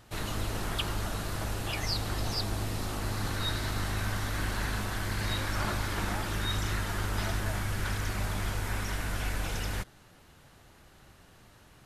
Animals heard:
Red-fronted Prinia